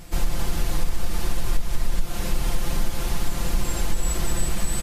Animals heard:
Golden-crowned Kinglet